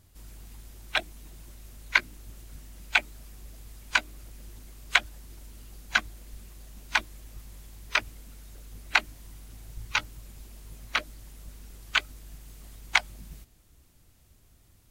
Wanduhr - ticken
Analog clock, ticking
analog, tick